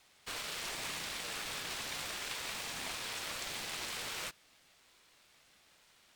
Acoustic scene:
park